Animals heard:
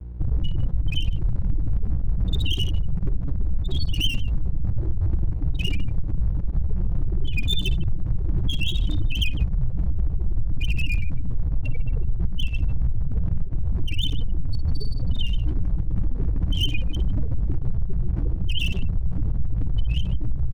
Black-throated Green Warbler, Red-eyed Vireo